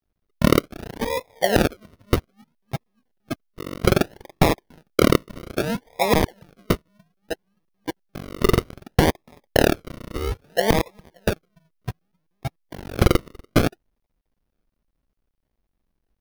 GLITCHY CHICEN
a beat made from a sample of a chicken
beat, drum, chicken